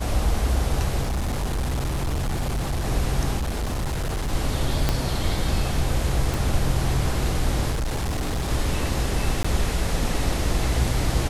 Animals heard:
Common Yellowthroat